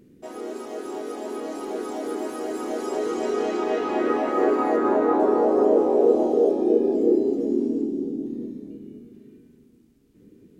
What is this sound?
synth loop with lo pass filter and delay